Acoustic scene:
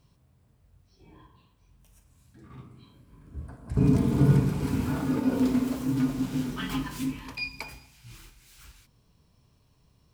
elevator